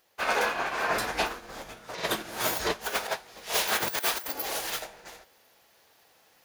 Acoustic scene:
elevator